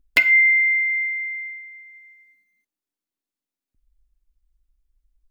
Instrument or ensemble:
hand chimes